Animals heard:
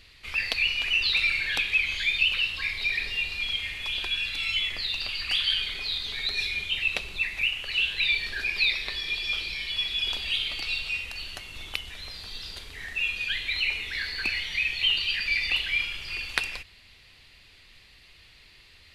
Hawaii Amakihi, Iiwi, Red-billed Leiothrix